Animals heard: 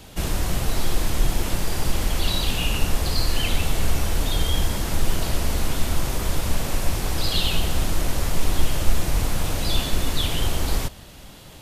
Red-eyed Vireo